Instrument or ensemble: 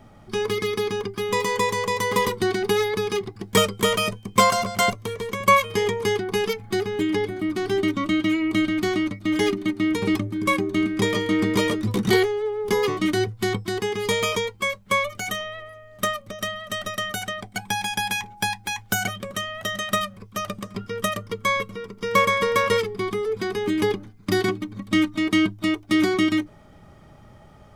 acoustic guitar